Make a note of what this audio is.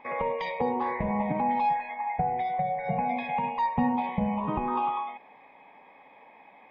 Piano Ambiance 7
beep, Sample, dance, bop, electronica, sound, music, beat, track, loops, loop, song, Manipulated, created